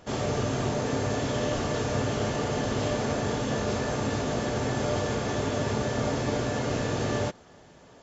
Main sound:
fan